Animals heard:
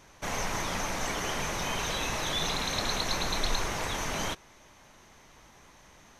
African Bare-eyed Thrush